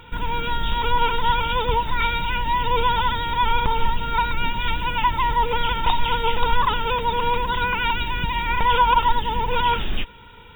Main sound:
mosquito